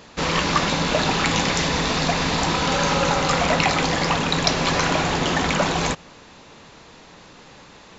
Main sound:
pump